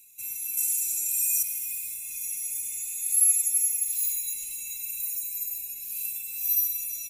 Fairy sound
This is a seamless loop that sounds like "magic energy" it was made from chimes sounds and Paulstretch filter